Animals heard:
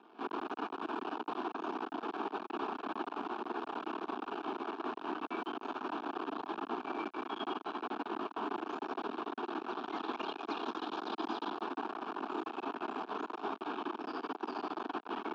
Black-capped Chickadee, Hermit Thrush, Louisiana Waterthrush, Ovenbird, Swainson's Thrush